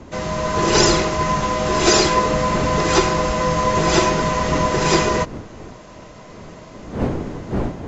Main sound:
slide rail